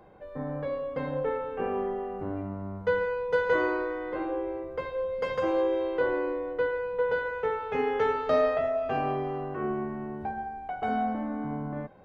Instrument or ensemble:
solo piano